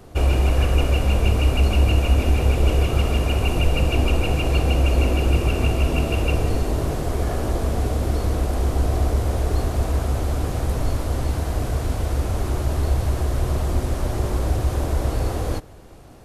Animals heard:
Northern Flicker